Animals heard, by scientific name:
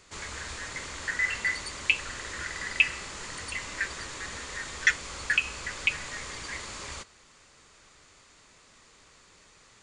Boana bischoffi, Sphaenorhynchus surdus